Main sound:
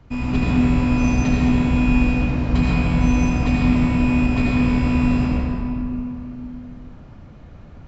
slide rail